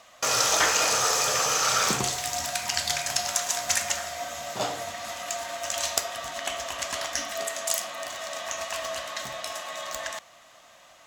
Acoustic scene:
restroom